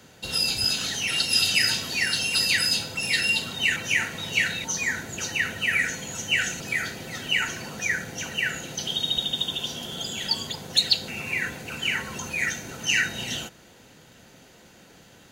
6am the sun is rising in October. The days are hot and storms are gathering.